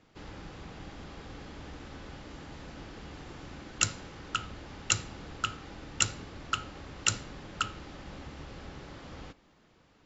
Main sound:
valve